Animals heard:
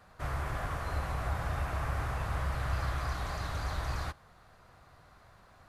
Northern Cardinal, Ovenbird